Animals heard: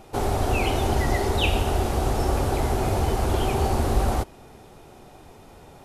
Baltimore Oriole